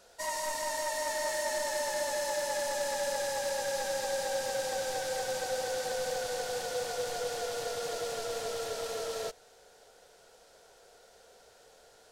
dub siren 11 1
A very long, hoover-like sustained pad. Made these FX with a custom effect synthesizer made with synthedit. oops.. this is the exact same as ds10... o well =/